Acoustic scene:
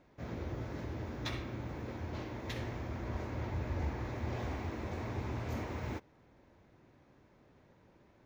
residential area